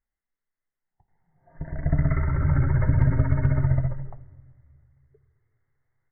Monster Roar 2
godzilla, dragon, roar, snarl, beast, creature, growl, animal, horror, monster, monster-roar, dinosaur, scary